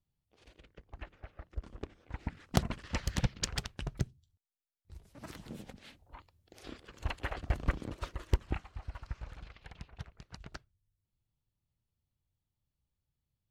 phone book fast filpping
Flipping through a phone book.
Recorded with H5 Zoom with NTG-3 mic.
flipping, pages, phone